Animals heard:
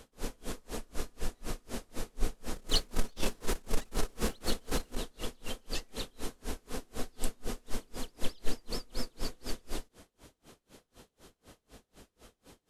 Hawaii Amakihi, House Finch